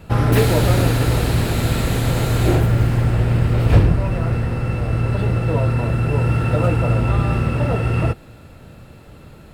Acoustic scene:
subway